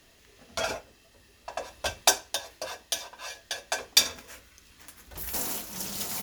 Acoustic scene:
kitchen